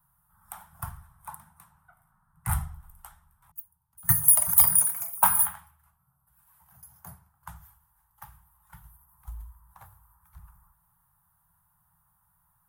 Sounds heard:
door open close, footsteps, keychain